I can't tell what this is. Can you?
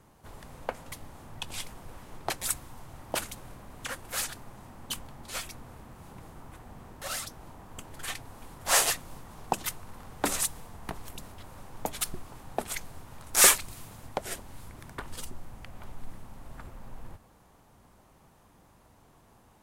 squeaky shoes
steps, foot, footstep, shoes, squeaky